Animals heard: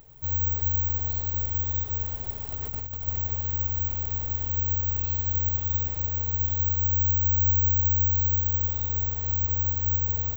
Eastern Wood-Pewee